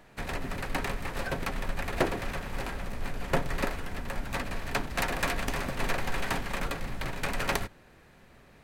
There was medium rain on Long Island, NY. I put my r-09hr on my in-window air conditioner and pressed record. You hear the sound of rain hitting the window, and rain hitting the metal air conditioner. Edited to be a seamless loop
metal, seamless